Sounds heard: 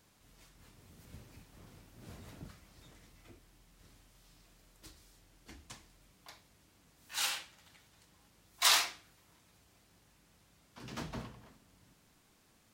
door open close, footsteps